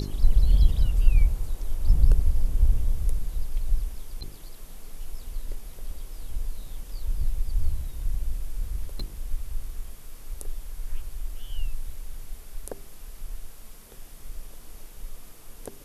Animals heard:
Chinese Hwamei, Eurasian Skylark, Hawaii Amakihi